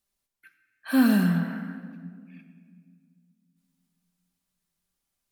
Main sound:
sigh